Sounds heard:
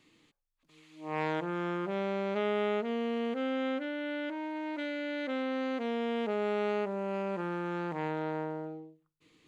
wind instrument and woodwind instrument, musical instrument, music